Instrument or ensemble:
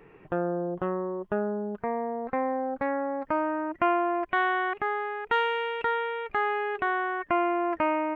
electric guitar